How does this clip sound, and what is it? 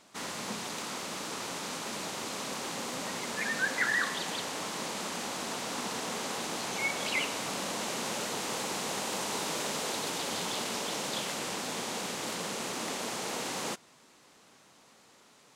20120609 windy golden oriole 03
Golden-oriole callings, with noise of strong wind on trees. Recorded at the Ribetehilos site, Doñana National Park (Andalucia, S Spain)
Donana, field-recording, forest, golden-oriole, Mediterranean, oriolus, Spain, spring, wind